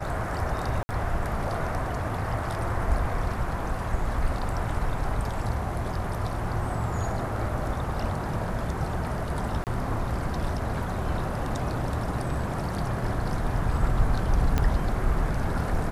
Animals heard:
unidentified bird